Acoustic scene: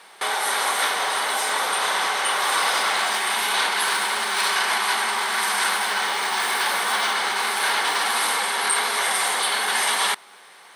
subway